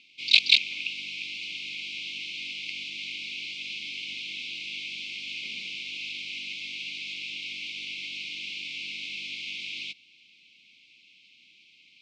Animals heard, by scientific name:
Pholidoptera stankoi